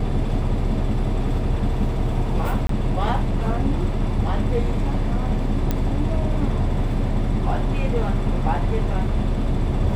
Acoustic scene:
bus